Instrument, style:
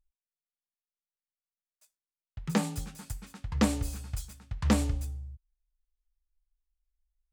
drum kit, neworleans